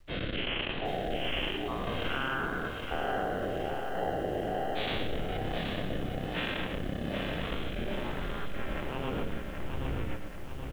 A really destroyed beat from an old drum machine processed with Nord Modular and other effects.